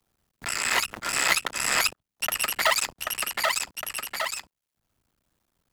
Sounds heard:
bird, wild animals, animal